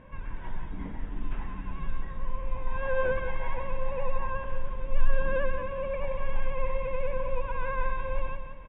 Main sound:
mosquito